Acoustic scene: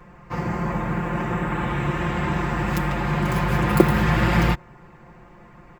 street